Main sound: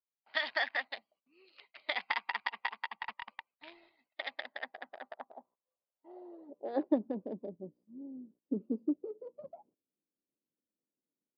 laughter